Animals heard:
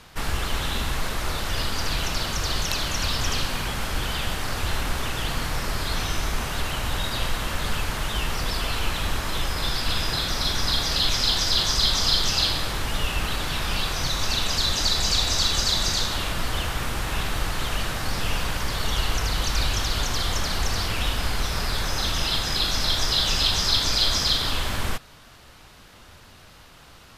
Black-throated Blue Warbler, Black-throated Green Warbler, Ovenbird, Red-eyed Vireo